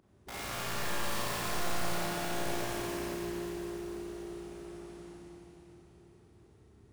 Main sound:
piano